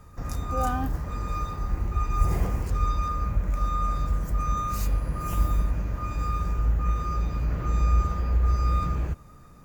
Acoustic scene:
residential area